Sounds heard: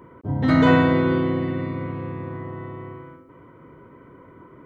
piano, keyboard (musical), musical instrument, music